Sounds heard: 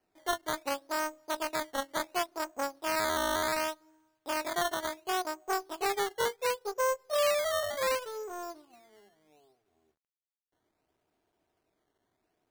brass instrument, musical instrument, music